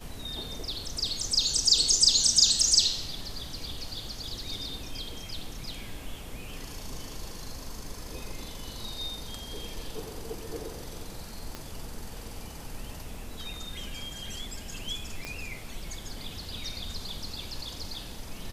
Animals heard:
Black-and-white Warbler, Black-capped Chickadee, Black-throated Blue Warbler, Ovenbird, Red Squirrel, Rose-breasted Grosbeak, Wood Thrush